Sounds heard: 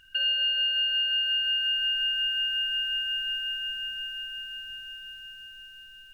musical instrument, music